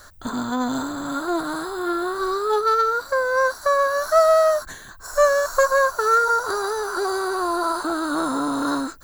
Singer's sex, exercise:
female, scales